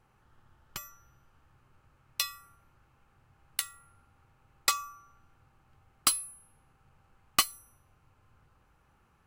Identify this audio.
Hitting a metal trowel. (Suggested use: cut and paste sounds you like and create a beat)
clang, clank, hit, impact, metal, metallic, percussion, percussive, strike, ting, trowel